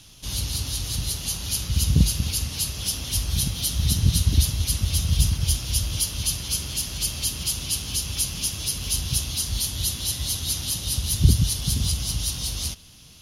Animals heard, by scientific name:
Cryptotympana takasagona